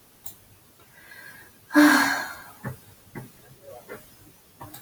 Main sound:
sigh